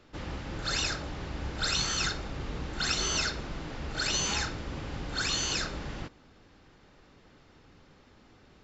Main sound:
slide rail